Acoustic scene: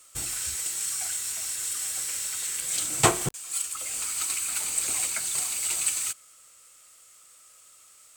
kitchen